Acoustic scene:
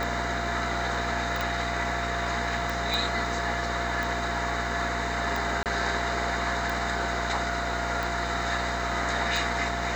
bus